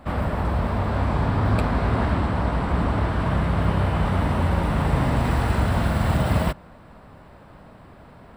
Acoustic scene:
street